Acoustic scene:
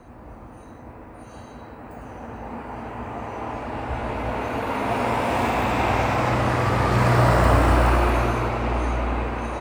street